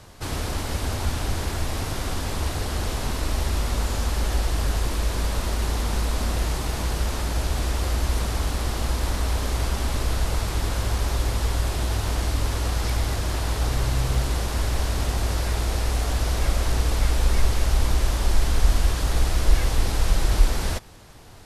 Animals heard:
White-breasted Nuthatch